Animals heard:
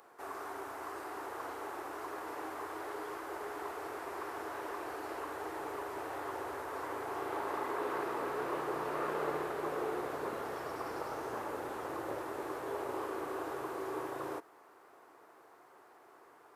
Black-throated Blue Warbler